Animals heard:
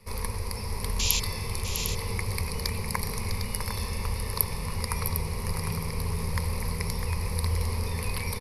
Blue Jay, Wood Thrush